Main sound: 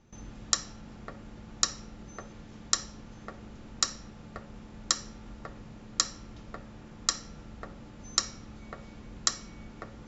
valve